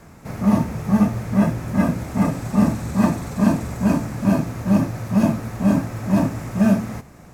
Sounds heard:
wild animals, animal